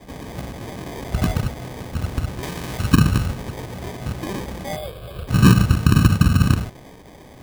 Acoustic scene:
residential area